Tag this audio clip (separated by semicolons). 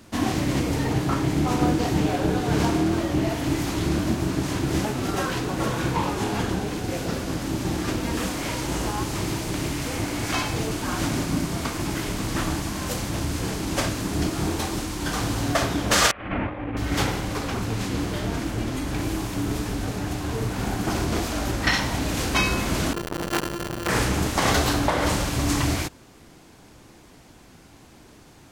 Bangkok; market; motorcycles; field-recording; Thailand; morning; activity